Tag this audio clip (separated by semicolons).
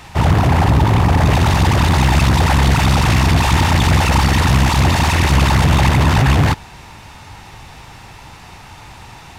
analog; feedback-loop